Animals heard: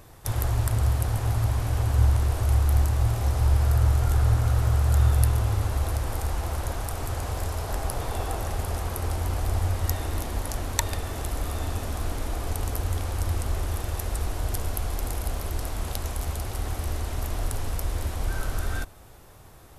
American Crow